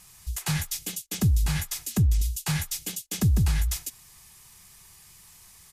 A fairly bouncy beat. Made in FL studio, using mostly Breakbeat Paradise.